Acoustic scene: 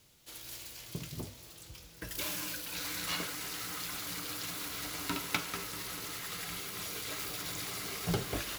kitchen